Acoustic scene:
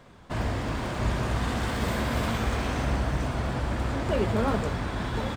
street